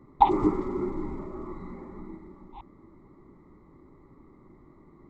Strates Perc Labo 2
Different sounds mixed together...
synth, wave, beep